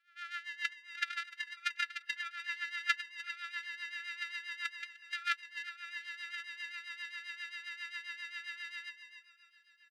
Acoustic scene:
car